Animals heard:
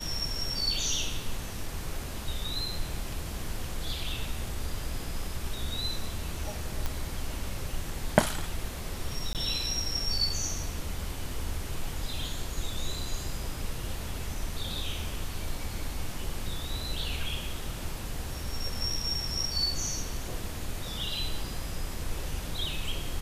Black-and-white Warbler, Black-throated Green Warbler, Eastern Wood pewee, Red-eyed Vireo